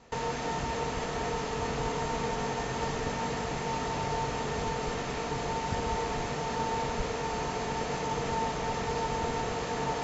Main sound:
fan